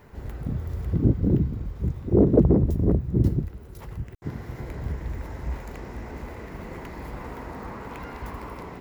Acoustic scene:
residential area